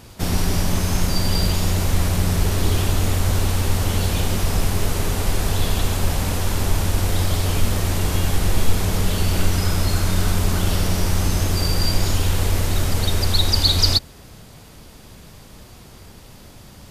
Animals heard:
Black-throated Green Warbler, Hermit Thrush, Ovenbird, Red-eyed Vireo